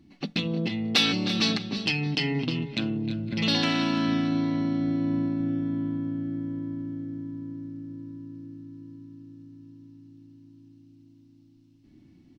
Electric guitar riff jingle
Short electric guitar riff.
Audacity, AKG P 220, ALESIS iO4, ordinary room space.
electric, guitar, riff, jingle